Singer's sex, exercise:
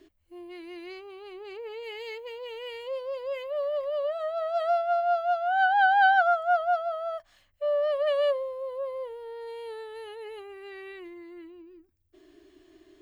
female, scales